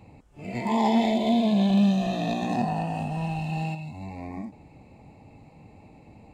Zombie scream
For when a zombie is in pain or dies or even when it is giving you a warning
Multiuse, You, Why, Tags, Still